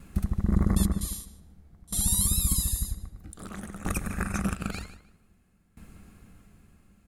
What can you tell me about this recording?
Water hose and faucet
Miked at 6-12" distance.
Sounds of water gurgling inside wrapped outdoor garden hose as was being unrolled from its winch [mic aimed at nozzle and at leakage point along hose (separately)].
squeal, metallic, garden, Hose